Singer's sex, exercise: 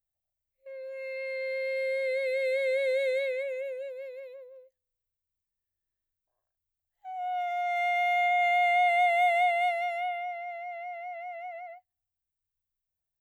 female, long tones